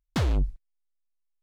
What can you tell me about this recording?
Distorted kick created with F.L. Studio. Blood Overdrive, Parametric EQ, Stereo enhancer, and EQUO effects were used.
bass, beat, distorted, distortion, drum, drumloop, hard, hardcore, kick, kickdrum, melody, progression, synth, techno, trance